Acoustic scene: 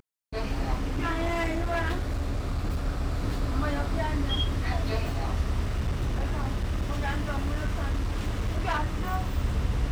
bus